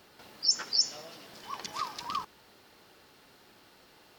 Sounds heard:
bird vocalization and bird call and bird song, bird, wild animals, animal